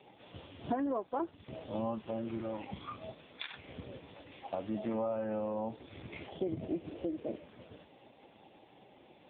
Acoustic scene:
park